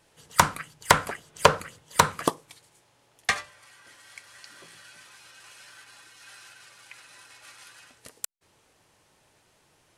This is an oil sprayer being pumped and then sprayed into a pan.
oil, pump, sprayer